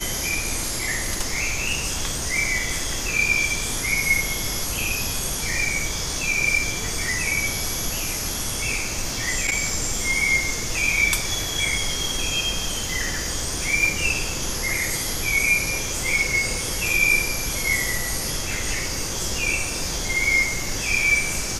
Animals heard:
Amazonian Grosbeak, Hauxwell's Thrush